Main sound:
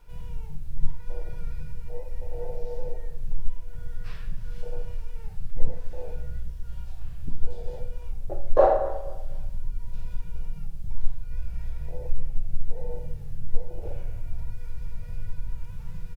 mosquito